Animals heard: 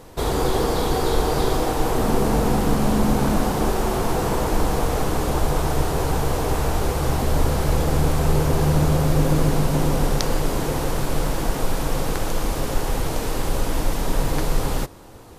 Ovenbird